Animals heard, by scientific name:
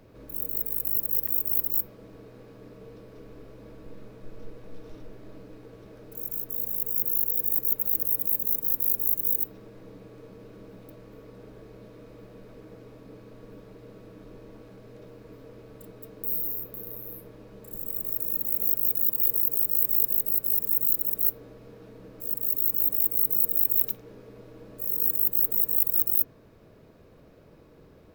Bicolorana bicolor